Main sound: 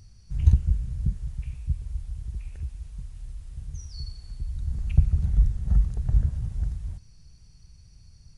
bird chirp